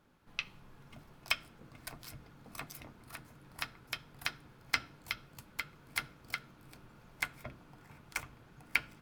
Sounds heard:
domestic sounds and home sounds